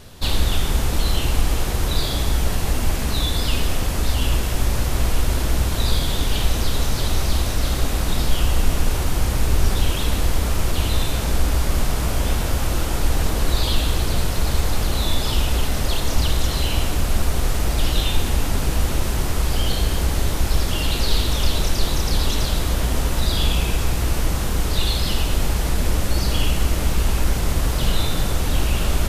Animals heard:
Blue-headed Vireo, Ovenbird